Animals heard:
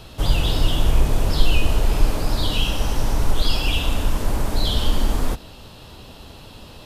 Northern Parula, Red-eyed Vireo